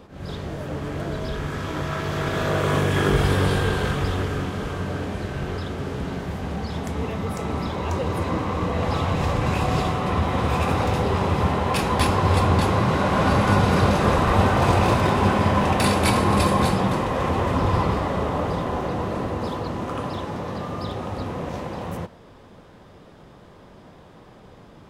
istanbul tram
On a street near Sultanahmet Square, the trams roll pass by, ringing bells to alert tourists of their presence. Recorded in June 2012 in Istanbul, Turkey using a Zoom H4. High-pass filter.